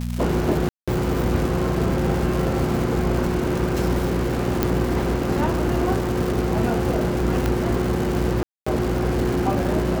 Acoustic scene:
subway